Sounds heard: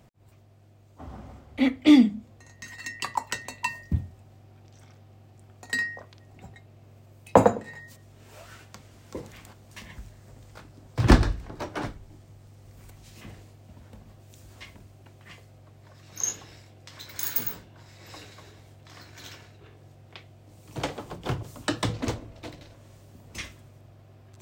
cutlery dishes, footsteps, window open close